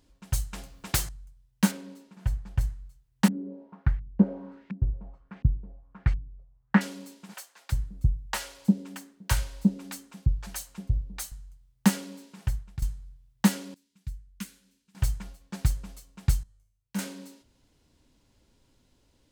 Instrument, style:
drum kit, hiphop